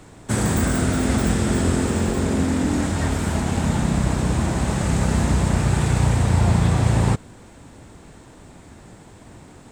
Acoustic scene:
street